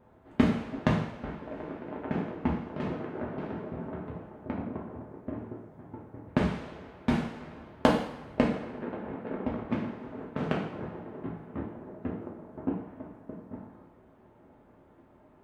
Salute fireworks on 9-th may
9-th, firework, fireworks, may, salut, salute